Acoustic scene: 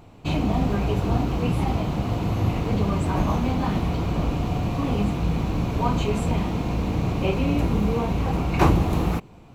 subway